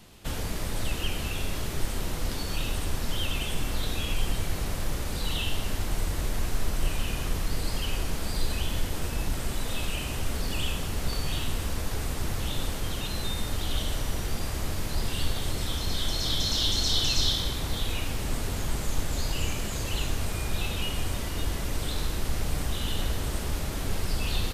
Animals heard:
Black-and-white Warbler, Black-throated Green Warbler, Hermit Thrush, Ovenbird, Red-eyed Vireo